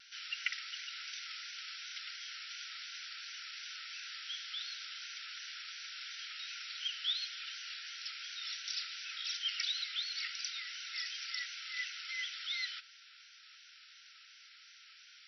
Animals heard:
African Gray Hornbill, Red-backed Scrub-Robin